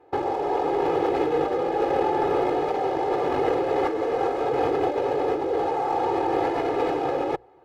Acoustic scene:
subway station